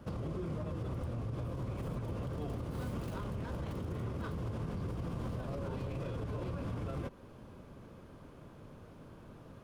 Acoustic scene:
subway